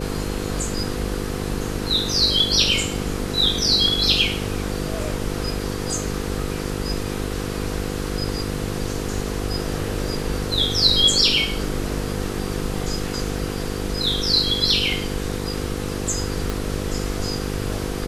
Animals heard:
Rufous-breasted Wren